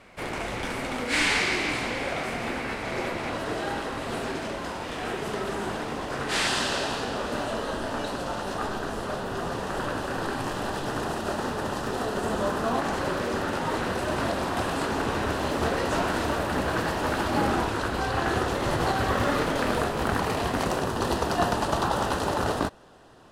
Struggling through Leningradsky railway station. Moscow
Station noises, announcements and chatter. Entering the train. Recorded with Tascam DR-40.
departure, field-recording, leningradsky, moscow, railway-station, train